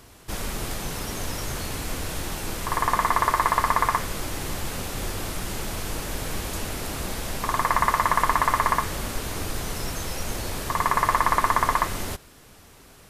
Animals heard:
Hermit Warbler